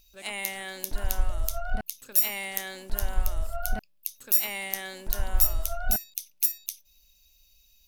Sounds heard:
scissors, human voice, domestic sounds and home sounds